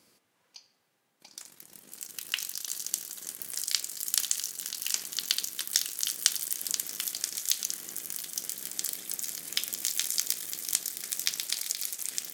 Catacombs toilet recorded on DAT (Tascam DAP-1) with a Sennheiser ME66 by G de Courtivron.